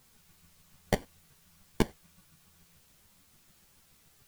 Slapping Face
The sound of a bare hand slapping a bare face at medium strength.
OWI, action, body, face, focusrite-scarlett-2i2, slapping